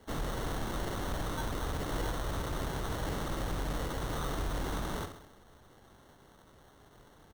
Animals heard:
Steely-vented Hummingbird